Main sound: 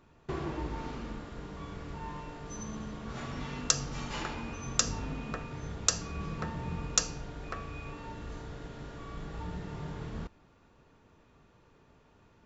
valve